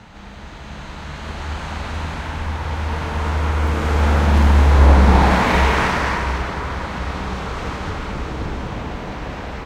Car Passby's on wet road.
Recorded with Sound Devices 722 and Sennheiser MKH20/30 in MS.
Converted to XY.